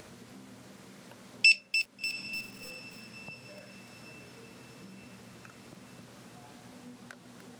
Scanner beeping sound
Scanning barcode with a scanner in a storage closet
supermarket, office, scanner, radio, scan